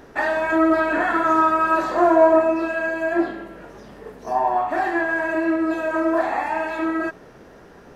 Street Ambience muezzin
Recorded in Agadir (Morocco) with a Zoom H1.
Agadir, ambience, Arabic, Morocco, muezzin, prayer, street